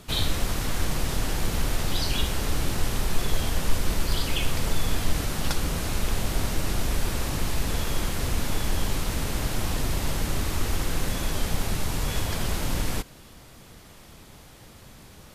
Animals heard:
Blue Jay, Red-eyed Vireo